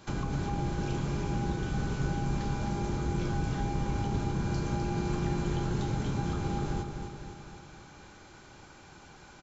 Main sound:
pump